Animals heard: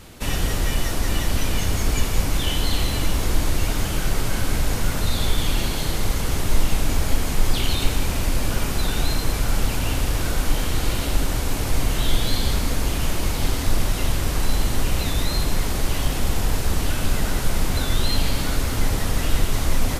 American Crow, Eastern Wood pewee, Gray Catbird, Red-breasted Nuthatch, Red-eyed Vireo, Unknown